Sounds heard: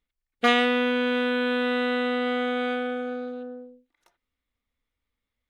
wind instrument and woodwind instrument, musical instrument, music